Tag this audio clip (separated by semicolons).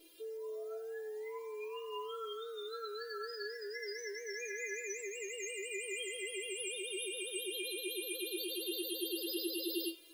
multisample; mono; ufo